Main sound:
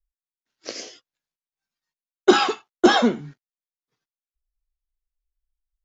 cough